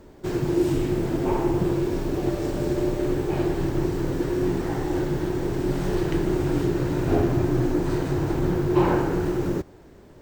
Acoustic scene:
elevator